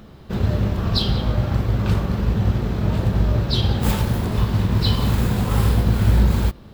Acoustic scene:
residential area